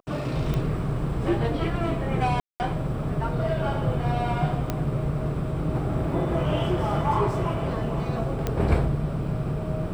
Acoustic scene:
subway